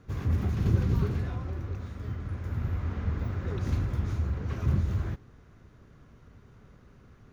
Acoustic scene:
bus